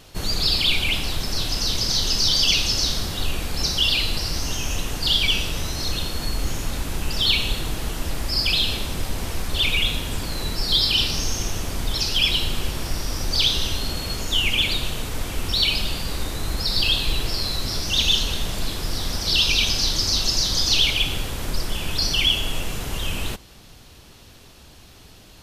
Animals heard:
Black-throated Blue Warbler, Black-throated Green Warbler, Eastern Wood pewee, Ovenbird, Red-eyed Vireo